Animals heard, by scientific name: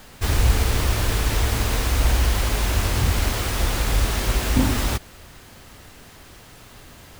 Chorthippus biguttulus